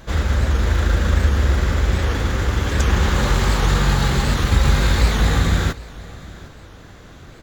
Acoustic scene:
street